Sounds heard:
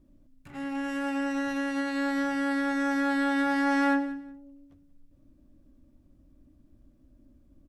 bowed string instrument, musical instrument, music